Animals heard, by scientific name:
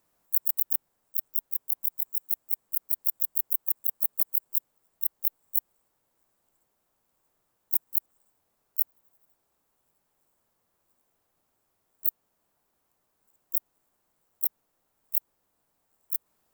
Decticus verrucivorus